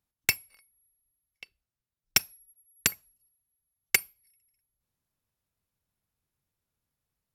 Rock Hammer Chisel 01
Hammering a chisel into hard rock.
Rode M3 > Marantz PMD661.
breaking-rock, chisel, rock-break, rock-breaking, rock-chisel, rock-hammer